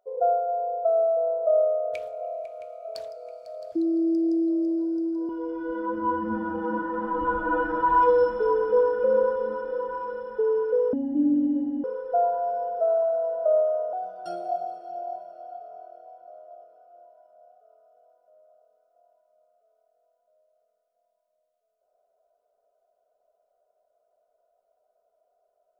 Wicked and mysterious music
Music I made in GarageBand to Victors Crypt but you can use it to whatever :)
I thinks it suits very good to suspence, something very mysterious, spooky. Hope you like it!
drama, intro, delusion, ghost, frightful, suspense, fearful, hell, macabre, anxious, creepy, phantom, Eerie, thrill, scary, dramatic, fear, terrifying, horror, haunted, sinister, bogey, background-sound, nightmare, Gothic, terror, spooky